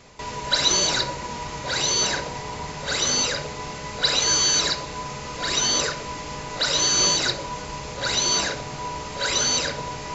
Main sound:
slide rail